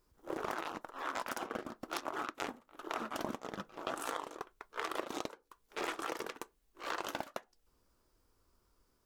Balloon Scrunch Multiple 2
Recorded as part of a collection of sounds created by manipulating a balloon.
Ballon, Footstep, Leaf, Multiple, Rubber, Stretch